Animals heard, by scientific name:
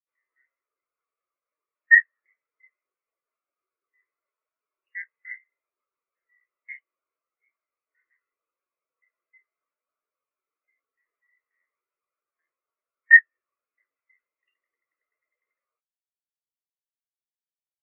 Boana bischoffi, Sphaenorhynchus surdus